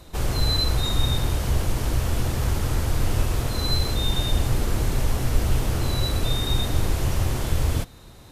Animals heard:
Black-capped Chickadee